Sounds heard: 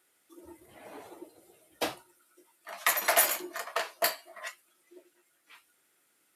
cutlery dishes, running water, wardrobe drawer open close